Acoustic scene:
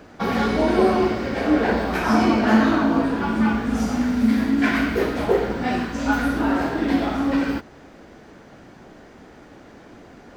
crowded indoor